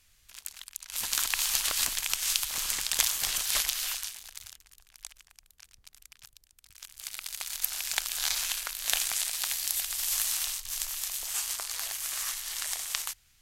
Shivering Sound 09 - Cellophane manipulated
Really unpleasant noises in this pack.
They were made for a study about sounds that creates a shiver.
Not a "psychological" but a physical one.
Interior - Stereo recording.
Tascam DAT DA-P1 recorder + AKG SE300B microphones - CK91 capsules (cardioid)
unpleasant, cellophane, shiver